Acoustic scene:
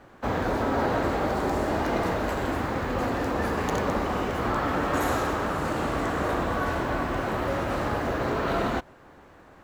crowded indoor